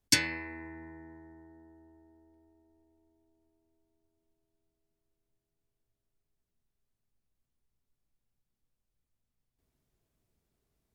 A berimbau note. No effects, no normalization, just recorded and trimmed. See another sounds in this pack.